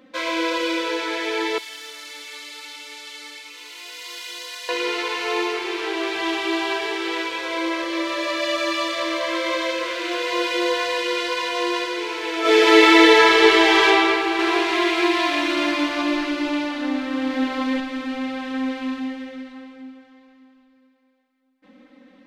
Slow Dramatic Orchestra Music
Drama, Music, slow